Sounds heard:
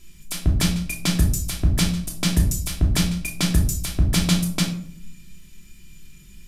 drum kit, percussion, musical instrument, music